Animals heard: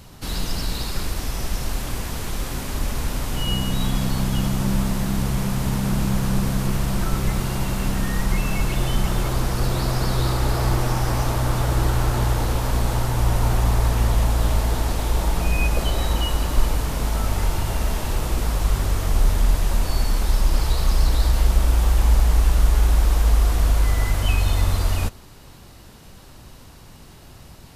Common Yellowthroat, Hermit Thrush, Northern Parula, Red-winged Blackbird